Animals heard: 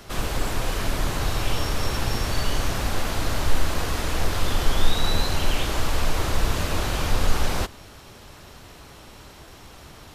Black-throated Green Warbler, Eastern Wood pewee